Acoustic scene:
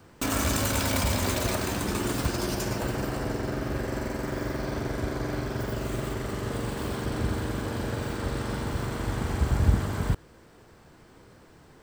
street